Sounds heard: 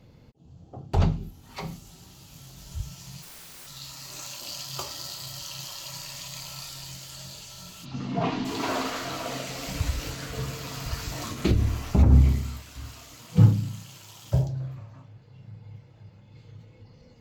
door open close, light switch, running water, toilet flushing